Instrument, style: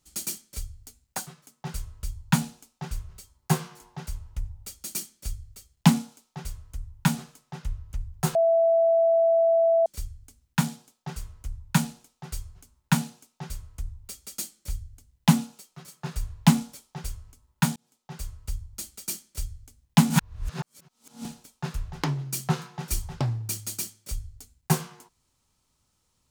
drum kit, neworleans